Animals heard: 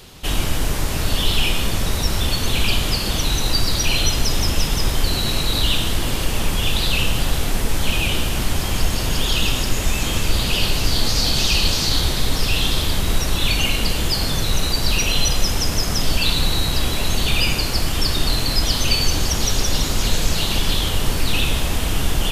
Blackburnian Warbler, Ovenbird, Red-eyed Vireo, Winter Wren